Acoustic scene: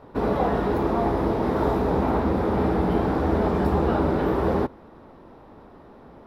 crowded indoor